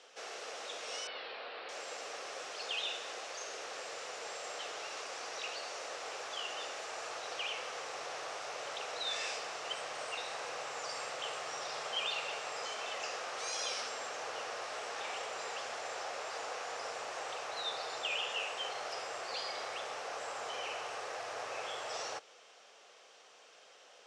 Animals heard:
Gray Catbird, Red-eyed Vireo